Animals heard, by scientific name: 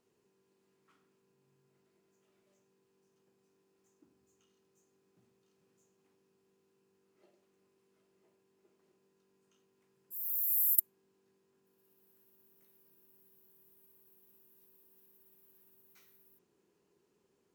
Poecilimon sanctipauli